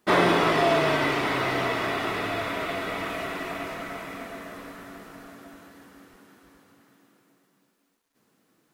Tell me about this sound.
Fairlight CMI
A recording of a Fairlight Computer Musical Instrument powering on, running and then powering off.
The Farilight is from the mid 80's I believe, hence why it's so loud. I tried to get the microphones as close in there as possible to really get the mechanical feel of the computer. I think there's lots of potential for this sound. Filter it like crazy to get some nice tones out of it! Slow it down and you've got the internal hum of an airplane. Be creative! <3
Again, I have this recording in B-format too.
computer, mechanical, wind-down